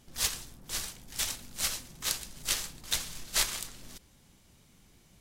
Steps on grass.
foley, grass, ground, steps